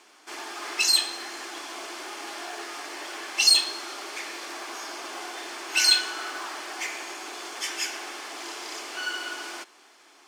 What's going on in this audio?
High-pitched calls from a Black-necked Aracari, with other birds including a toucan in the background. Recorded with a Zoom H2.